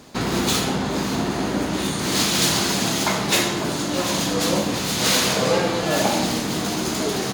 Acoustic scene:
restaurant